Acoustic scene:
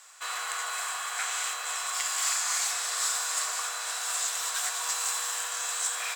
subway